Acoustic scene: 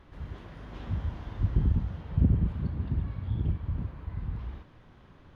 residential area